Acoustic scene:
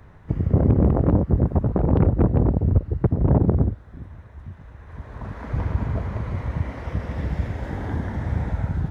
street